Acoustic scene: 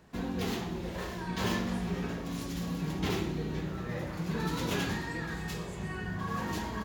restaurant